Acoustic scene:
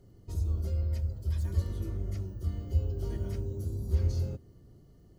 car